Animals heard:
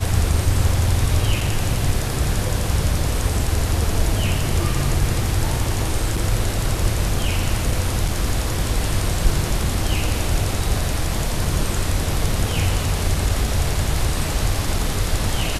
unidentified bird